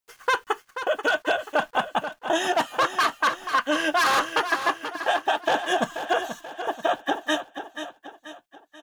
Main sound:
laughter